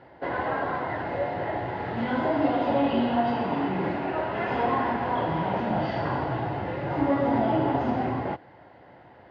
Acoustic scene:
subway station